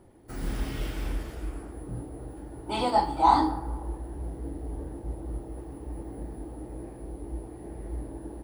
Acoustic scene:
elevator